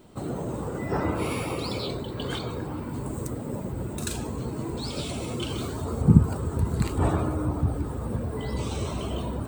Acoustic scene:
residential area